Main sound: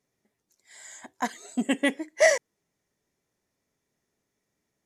laughter